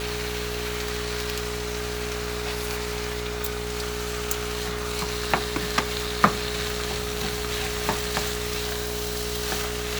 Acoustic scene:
kitchen